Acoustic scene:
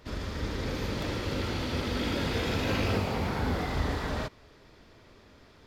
residential area